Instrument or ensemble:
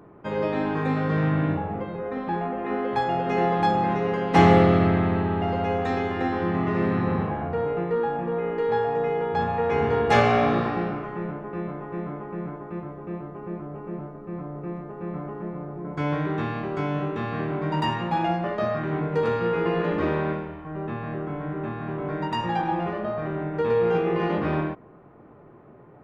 solo piano